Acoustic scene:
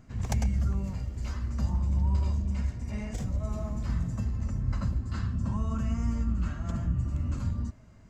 car